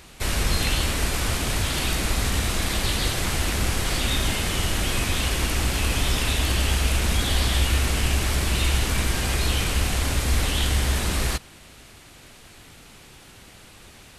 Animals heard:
Red-eyed Vireo